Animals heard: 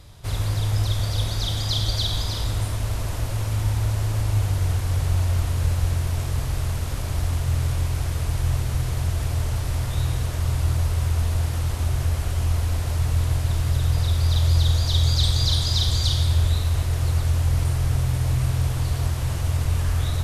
Ovenbird